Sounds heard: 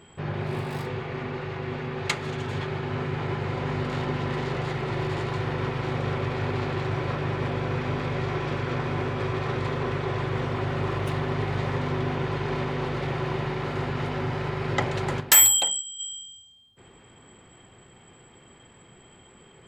microwave